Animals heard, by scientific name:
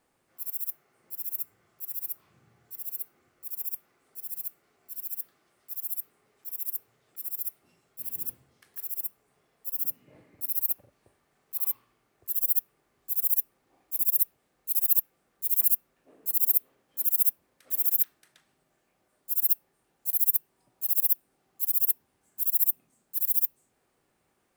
Platycleis intermedia